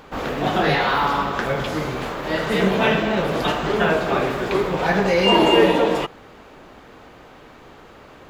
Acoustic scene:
subway station